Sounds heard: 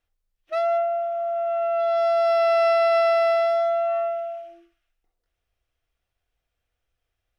wind instrument and woodwind instrument, musical instrument, music